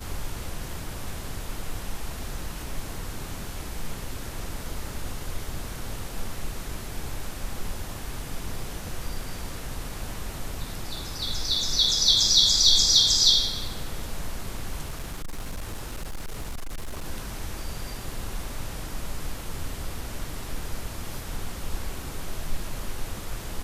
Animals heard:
Black-throated Green Warbler, Ovenbird